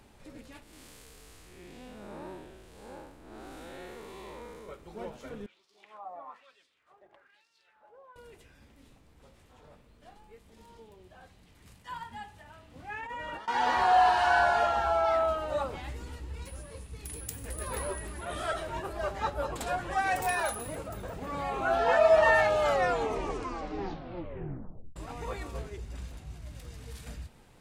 wedding guests
Guests at the wedding are expecting the newlyweds. Cheers. The rustle of the wrapper of the bouquets. Coins are poured onto concrete steps. Conversations in Russian.